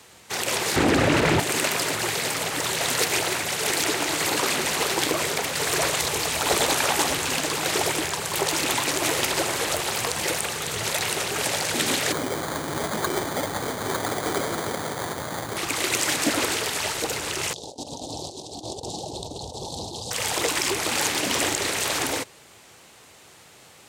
River Wandle - Shallow River Medium Flow
Recording of a medium paced shallow river made with a pair of NTG1s in XY arrangement into a Tascam DR-40. No processing other than a low cut to take off the worst of the rumbles and some editing to take off some bumps and gusts of wind.
Further notes:
There's a little traffic in the background. This is London.
The recording was made by hanging the mics by a rope over a bridge over the water - the panning, therefore, is allover the shop as they twist and turn all over the place.
It's not always very obvious but one of my cables was dodgy and every so often you can hear a quiet, high squeak, I think, because of this. Sorry.
field-recording, traffic